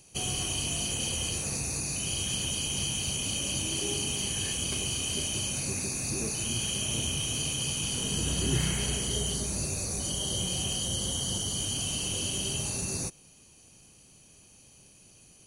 City atmo at night in Siem Reap / Cambodia,
Crickets, distant traffic, distant voices
Fly close to Mics: 47s
Motorbike passing: 2m48s
Goose (or Duck): 3m34s
Plane passing over: 4m25s
Date / Time: 2017, Jan. 02 / 23h27m